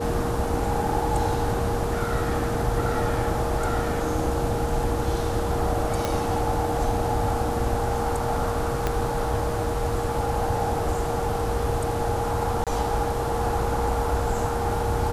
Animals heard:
American Crow